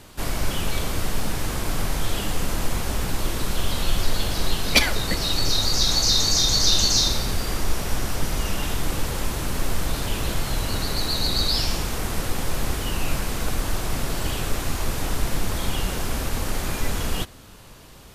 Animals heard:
Black-throated Blue Warbler, Black-throated Green Warbler, Ovenbird, Red-eyed Vireo